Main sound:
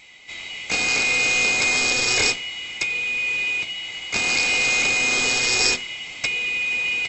slide rail